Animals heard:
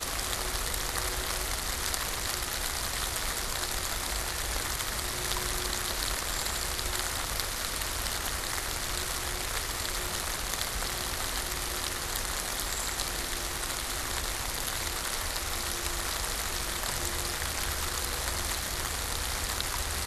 Brown Creeper